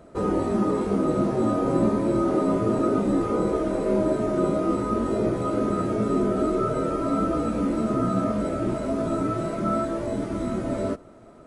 Ambience Space
This is the ambient sound of a space port or something similar